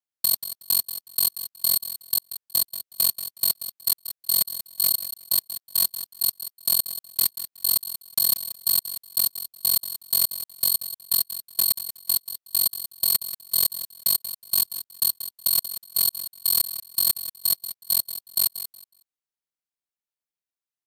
Crickets synthesized using four enveloped sine waves. Envelopes determined by analysis of real cricket sounds fit to Gaussian distributions.